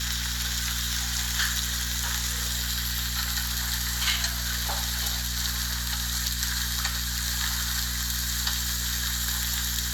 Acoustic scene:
restaurant